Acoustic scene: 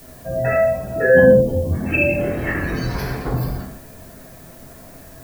elevator